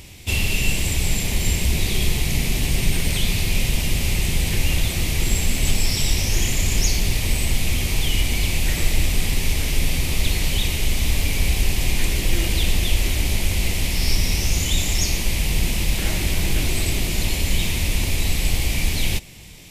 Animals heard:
Blue-headed Vireo, Golden-crowned Kinglet, Northern Parula, Red-eyed Vireo, Red-winged Blackbird